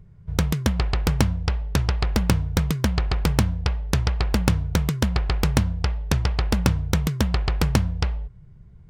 A dense, danceable tom-tom groove at 110bpm. Part of a set.
drumloop, 110bpm, tom-tom